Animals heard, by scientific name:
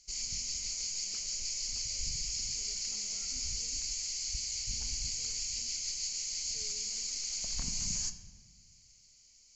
Cicada orni